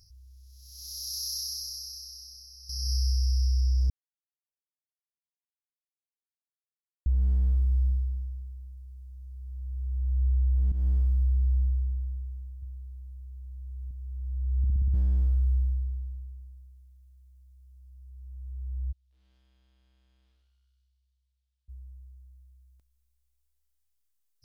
bass-heavy feedback of some sort
bass, dark, distorted, distortion, experimental, feedback, heavy, noise, sfx